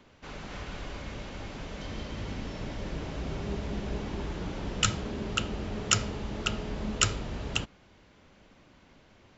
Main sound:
valve